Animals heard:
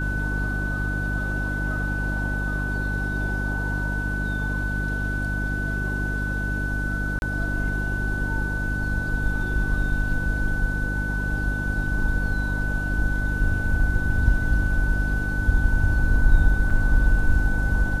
Canada Goose, Red-winged Blackbird